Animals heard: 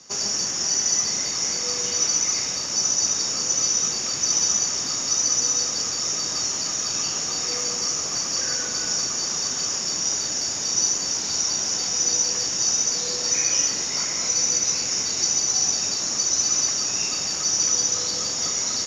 Black-faced Antthrush, Goeldi's Antbird, Gray-fronted Dove, Great Antshrike, Hauxwell's Thrush, Plumbeous Antbird, Yellow-rumped Cacique